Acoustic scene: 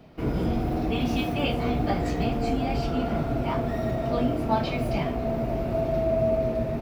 subway